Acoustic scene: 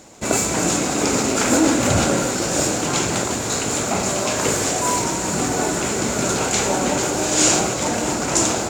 subway station